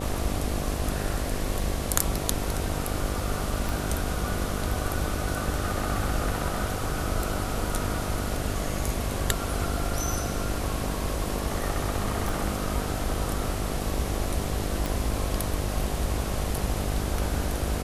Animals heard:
Canada Goose, Downy Woodpecker